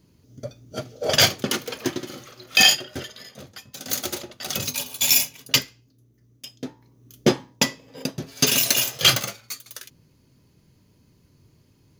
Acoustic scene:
kitchen